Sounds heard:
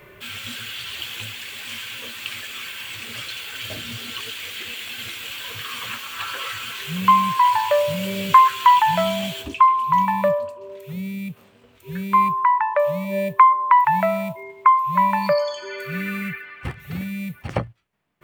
phone ringing, running water